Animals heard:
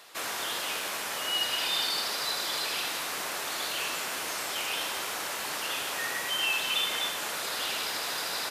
Blackburnian Warbler, Dark-eyed Junco, Hermit Thrush, Red-eyed Vireo